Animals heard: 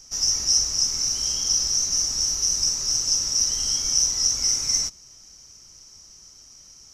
Black-faced Antthrush, Hauxwell's Thrush, Piratic Flycatcher, unidentified bird